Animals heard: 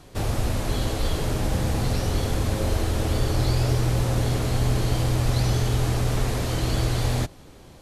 American Goldfinch